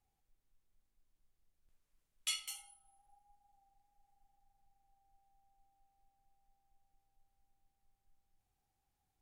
METLImpt Sai Weapon Foley Long Ring, Harmonics
I recorded my Sai to get a variety of metal impacts, tones, rings, clangs and scrapes.
impact, metal, strike